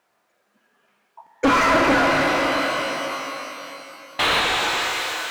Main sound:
cough